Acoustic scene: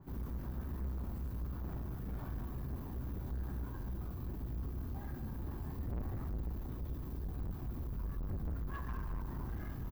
residential area